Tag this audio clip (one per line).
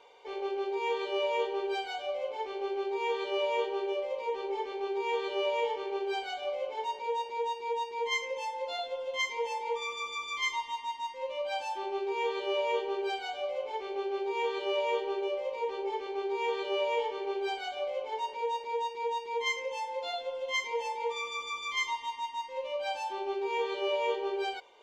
Violin
Film
Sound